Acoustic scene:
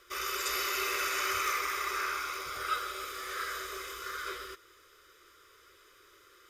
residential area